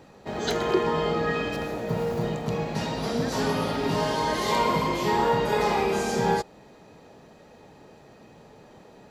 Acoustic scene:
cafe